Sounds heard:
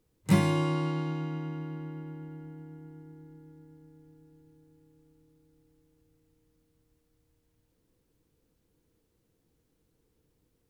acoustic guitar, strum, guitar, plucked string instrument, musical instrument, music